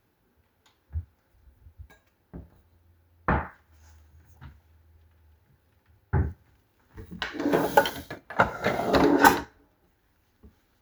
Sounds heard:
wardrobe drawer open close